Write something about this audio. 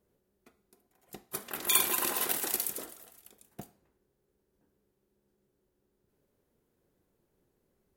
Getting ice from the ice maker at the fridge